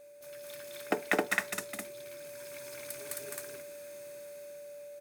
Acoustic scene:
kitchen